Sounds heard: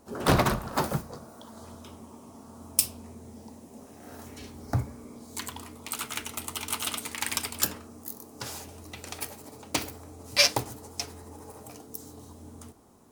door open close, keyboard typing